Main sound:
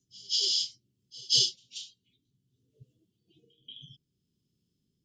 sniff